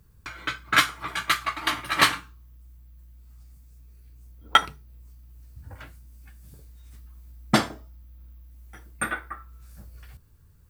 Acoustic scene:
kitchen